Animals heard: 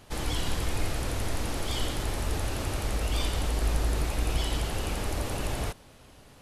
American Robin, Yellow-bellied Sapsucker